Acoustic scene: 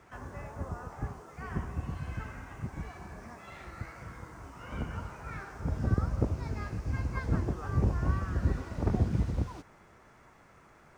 park